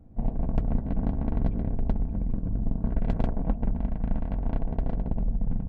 Space X -Falcon 9
Recorded live at Cape Canaveral AFB, Florida. 09/07/2014 1:00AM in the media viewing area. This is as close as you can get to a live launch approx. one mile.
The mic was placed on the front seat of the news truck in order to cut out any other outside noise. You are hearing the real sound of the powerful new Space X Falcon 9 rocket with over 1.3 million pounds of thrust at lift off. Even close to launch pad 40 it takes the full sound a few second to reach the mic.
This was the launch of AsiaSat6, a high speed communications satellite that will cover a large swath of Southeast Asia for broadcasters such as Thaicom.
engine, Falcon, 9, live, X, Spase, Adobe, power, field-recording, rocket, Merlin, Audition, usb, recorded, talking, shaking, rumble, tremendous, powerful, launch, Space4, earth, announcer, mic, engines, yeti